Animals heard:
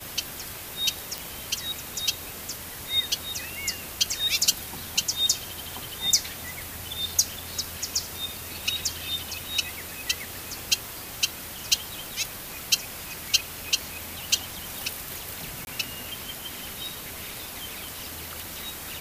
Brubru, Pygmy Batis